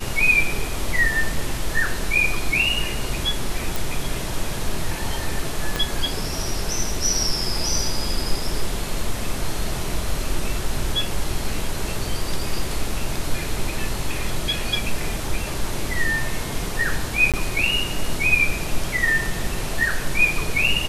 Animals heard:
Tropical Kingbird, Yellow-backed Oriole